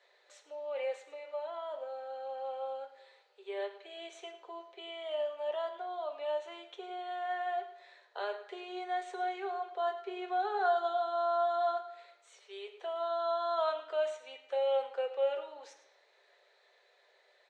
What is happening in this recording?
Mama`s songs